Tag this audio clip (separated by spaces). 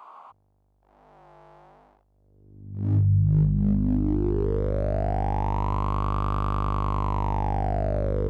sound robot